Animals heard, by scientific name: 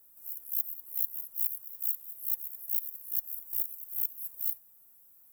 Zeuneriana abbreviata